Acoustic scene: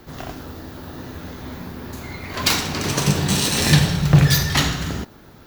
elevator